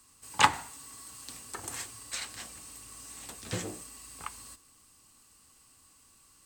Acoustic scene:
kitchen